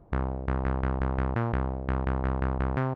A midi sequence created from a protein and DNA sequence using and built-in general MIDI laptop synth. Mastered in cool edit. Tempo indicated in tags and file name if known.
loop, world, 85, bpm, synth, dna